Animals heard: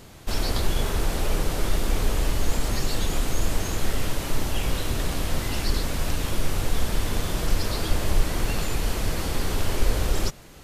Black-and-white Warbler, Black-capped Chickadee, Red-eyed Vireo